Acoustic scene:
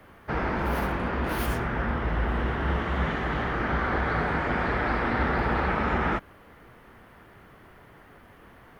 street